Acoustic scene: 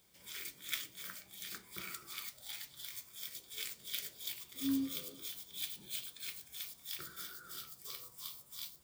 restroom